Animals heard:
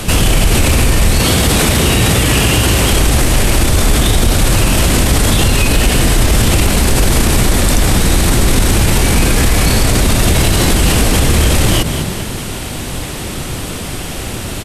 Scarlet Tanager